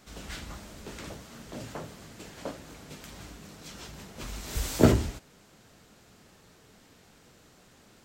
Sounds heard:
footsteps